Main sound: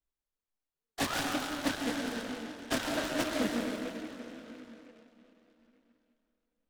cough